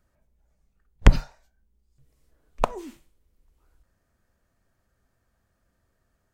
These are two examples of being punched and making a sort of "oof" noise when the air gets knocked out of you.